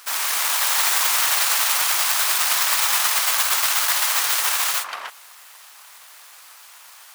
The sander in the wood shop at NYU's ITP. Sanding a block of wood a couple ways. Barely processed.
equipment, grind, machine, rub, sand, wood